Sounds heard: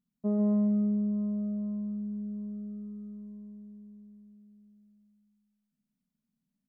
bass guitar, guitar, plucked string instrument, musical instrument, music